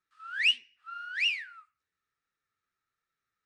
for WIM
WIM wanted someone to post a sample of what a very beautiful woman would sound like... this is the first thing that came to mind.
human, whistle